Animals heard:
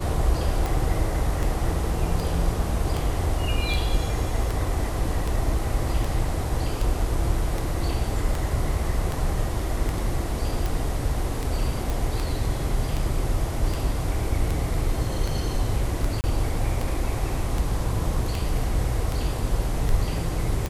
American Robin, Wood Thrush